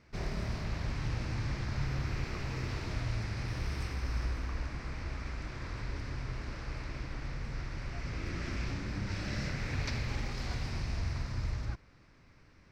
A few minutes of traffic noises, like cars, motorbikes and people walking by, recorded at a busy street in Hanover / Germany. OKM binaural microphones with a 3 adapter into iriver ihp-120.
binaural, cars, city, field-recording, motorbike, people, town, traffic